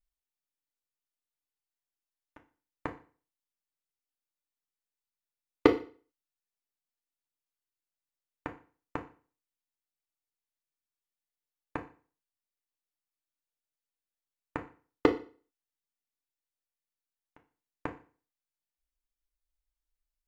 I particularly like the rhythm of the click, distorted without realizing the effect it would have. Serendipitous.
Have at it.